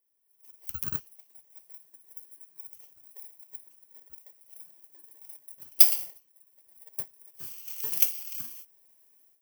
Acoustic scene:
kitchen